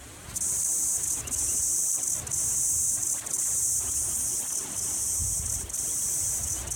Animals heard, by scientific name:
Atrapsalta corticina